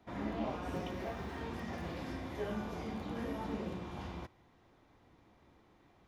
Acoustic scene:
cafe